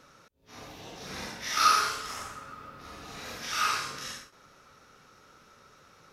MOTTE Adrien 2017 2018 NoiseDisturbingMachine
This is a recording from a coffee machine that has been inverted and I added it a reverb (default settings from the Gverb tool of Audacity). I did a fade out too.
Typologie de Schaeffer :
C'est un enregistrement combinant des impulsions complexes (X') et du continu complexe (x).
Masse : groupe nodal
Timbre Harmonique : éclatant
Grain : rugueux
Dynamique : violente
Profil mélodique : variations glissantes
Profil de masse : calibre
abstract, disturbing, industrial, machine, noise, sci-fi, strange, weird